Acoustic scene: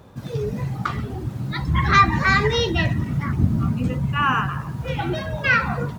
residential area